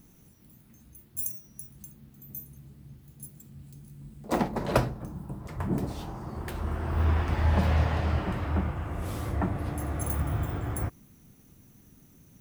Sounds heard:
keychain, window open close